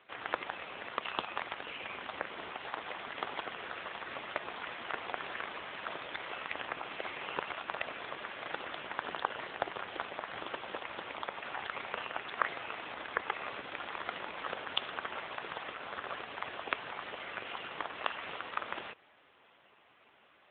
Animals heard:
American Robin